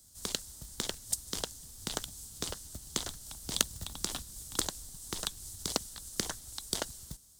Footsteps from boots on a sidewalk.